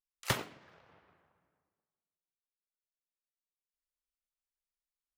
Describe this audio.
I went for a more realistic gun sound without the Hollywood subbass and a lot cleaner than my previous work
Made in ableton live, i just layered an ak47, an m16, an enfield rifle and an acoustic kick drum together with eq and used parallel compression to gel them together. Transient designers were used on the layers to make them snap harder.
A bolt slide forward sample and a bolt slide back sample were added to give some mechanical feels to the gunshot.